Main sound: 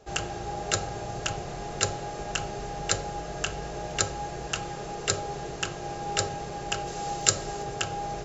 valve